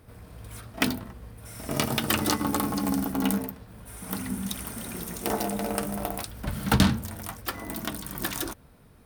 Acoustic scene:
kitchen